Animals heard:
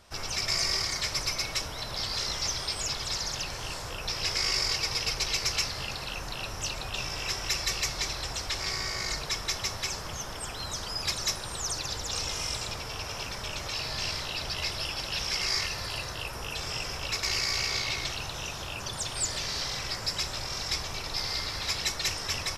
Helmeted Guineafowl